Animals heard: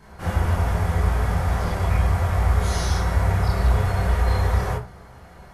Gray Catbird